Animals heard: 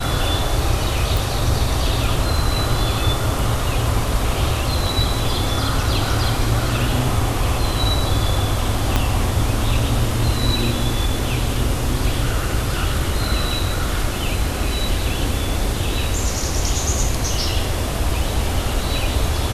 Black-capped Chickadee, Ovenbird, Red-eyed Vireo